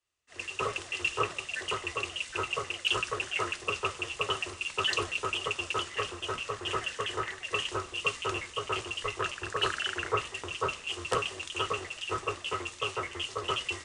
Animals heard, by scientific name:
Boana bischoffi, Boana faber, Boana leptolineata, Physalaemus cuvieri, Sphaenorhynchus surdus